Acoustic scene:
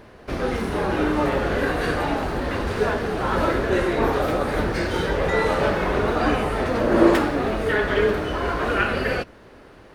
crowded indoor